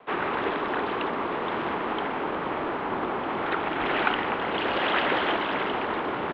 20070820.fjord.beach.03
sounds at a fjord's beach at Qaleragdlit. You can hear wawes splashing, a nearby stream, wind rumbling... Recorded with a pair of Soundman OKM mics plugged into a Fel BMA1 preamp. Recorder was an iRiver H320.
environmental-sounds-research, field-recording, greenland, stream